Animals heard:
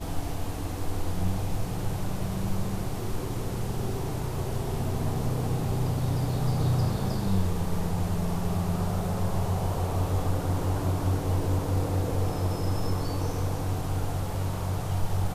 Black-throated Green Warbler, Ovenbird, Scarlet Tanager